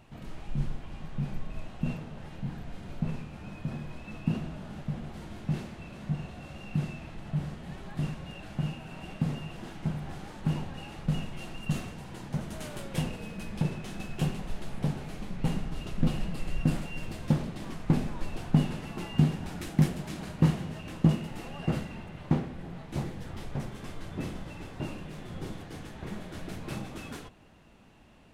Caminando sobre la Avenida Callao desde Corrientes hasta el Congreso de la Nación, Buenos Aires.
anniversary, Avenue, batucadas, drums, murga, political, protest, protesta